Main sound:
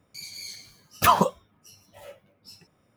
sneeze